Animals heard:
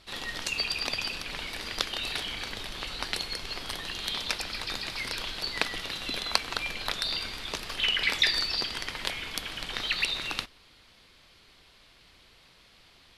Apapane, Iiwi, Omao